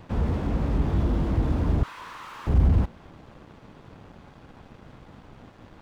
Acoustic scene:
residential area